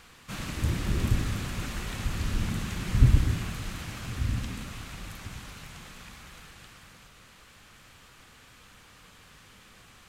*Warning - This file contains high amplitude sounds - Please make sure playback volume is at a minimum before listening*
Samples of dramatic thunder crashes from a summer storm field recording.